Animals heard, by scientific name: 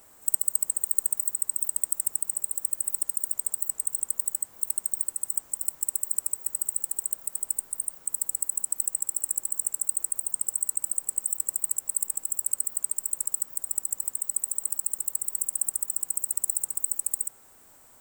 Decticus albifrons